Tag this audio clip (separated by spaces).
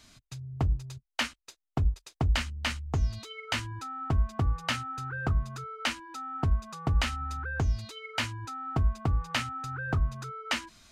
beat hip-hop